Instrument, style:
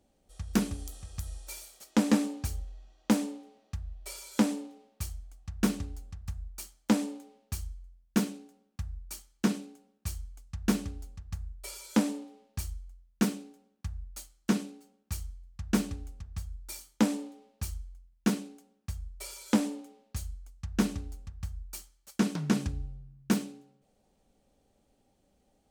drum kit, funk